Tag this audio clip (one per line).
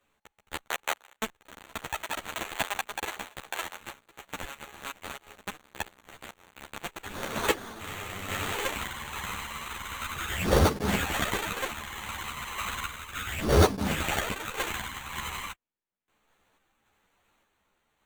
bending
bug